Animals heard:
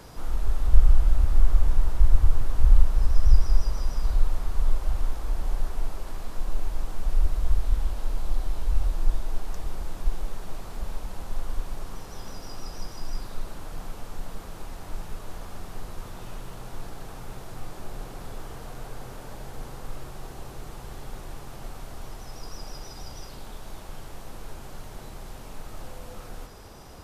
Yellow-rumped Warbler